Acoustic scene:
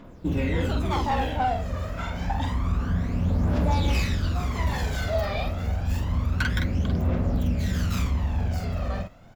restaurant